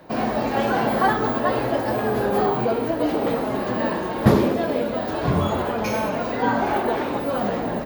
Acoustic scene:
cafe